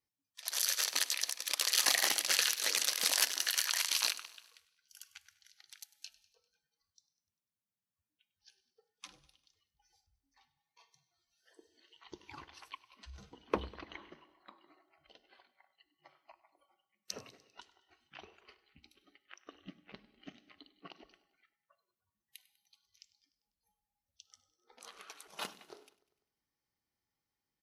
Candy Bar Mastication
Candy unwrapped and eating with mouth closed and open
Wrapper, Masticate, MUS, SAC, swallow, GARCIA, Mastication, food, Candy, Chew, Chewing